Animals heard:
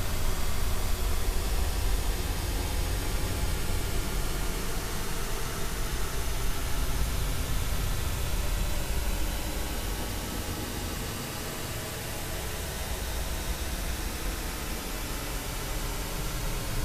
Blackburnian Warbler, Common Yellowthroat